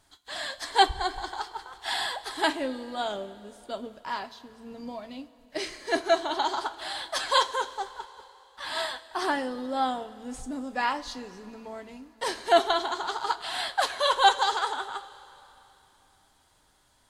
laughing/evil: I love the smell of ashes in the morning
laughing, love, ashes, voice, sample, I, smell, evil, morning, female